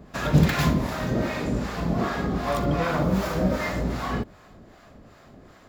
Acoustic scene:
cafe